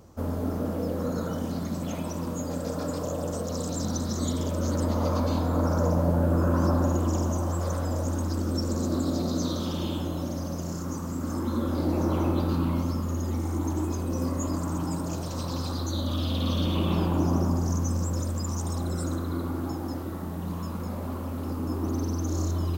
20160610 fading.plane.forest
Light aircraft fading out, forest ambiance in background. Sennheiser MKH 60 + MKH 30 into Shure FP24 preamp, Tascam DR-60D MkII recorder. Decoded to mid-side stereo with free Voxengo VST plugin
engine, birds, field-recording, aircraft, ambiance, motor, airplane, forest